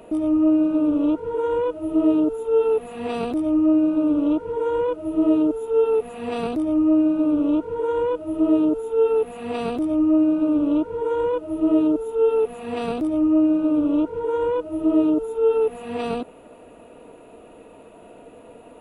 creepy reverse loop
i recorded my voice and added some reverb to it then reversed it for a chilling effect
creepy, loop, reverse, voice, weird